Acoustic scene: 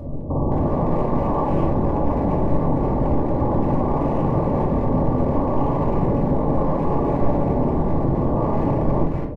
crowded indoor